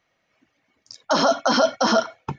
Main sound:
cough